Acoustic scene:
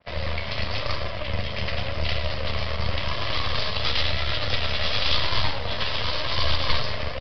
restroom